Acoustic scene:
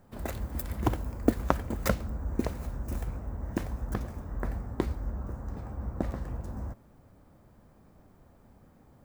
park